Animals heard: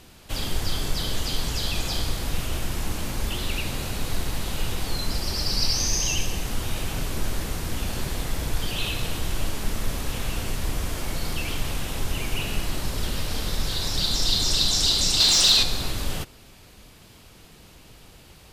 Black-throated Blue Warbler, Ovenbird, Red-eyed Vireo